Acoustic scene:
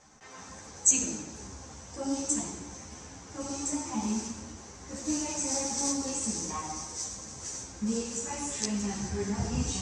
subway station